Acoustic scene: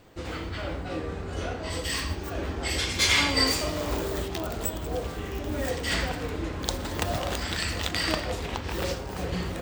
restaurant